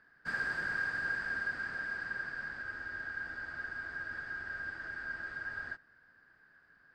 SteamPipe 3 GhostBlow C5
This sample is part of the "SteamPipe Multisample 3 GhostBlow" sample
pack. It is a multisample to import into your favourite samples. A pad
sound resembling the Ghost blow preset in the General Midi instruments
from several manufacturers. In the sample pack there are 16 samples
evenly spread across 5 octaves (C1 till C6). The note in the sample
name (C, E or G#) does not indicate the pitch of the sound but the key
on my keyboard. The sound was created with the SteamPipe V3 ensemble
from the user library of Reaktor. After that normalising and fades were applied within Cubase SX & Wavelab.
ambient, atmosphere, blow, industrial, multisample, pad, reaktor